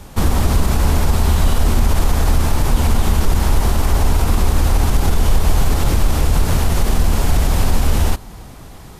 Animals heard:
Hermit Thrush